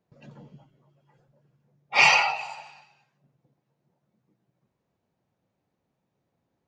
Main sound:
sigh